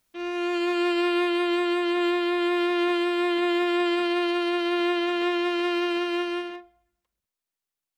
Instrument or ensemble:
viola